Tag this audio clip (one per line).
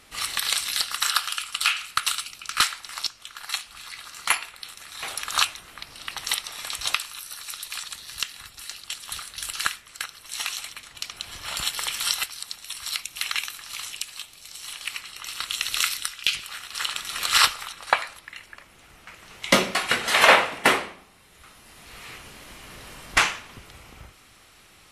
field-recording
poznan
preparing-drink
refrigerator